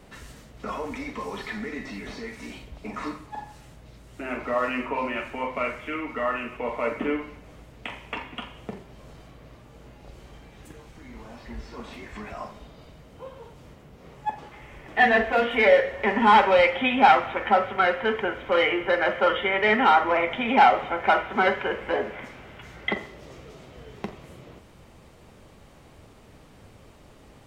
PA Advert and Announcement home depot
An advertisement being interrupted by announcements in Home Depot
female, field-recording, home-depot, male, public-address, voice